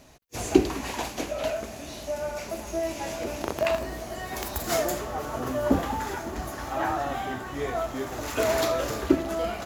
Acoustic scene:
cafe